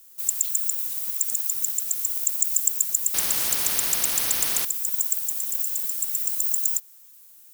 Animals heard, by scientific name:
Decticus albifrons